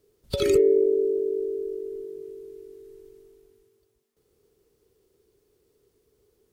Kalimba (roll 1)
A cheap kalimba recorded through a condenser mic and a tube pre-amp (lo-cut ~80Hz).
Tuning is way far from perfect.
piano, thumb, thumb-piano, ethnic, kalimba, instrument, african